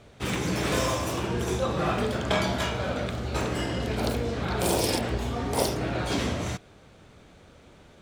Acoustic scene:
restaurant